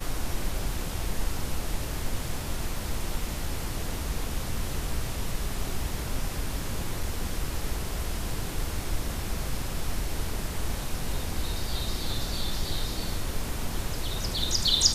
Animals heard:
Ovenbird